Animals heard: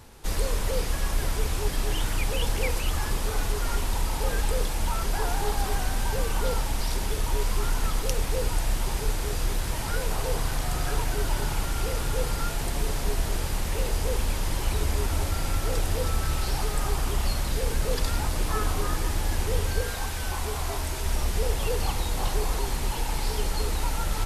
Common Bulbul, Red-eyed Dove